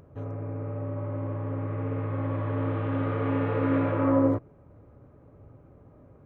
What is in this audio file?
A processed gong strike sample whose waveform has been reversed